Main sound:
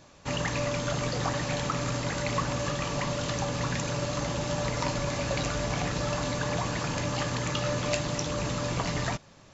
pump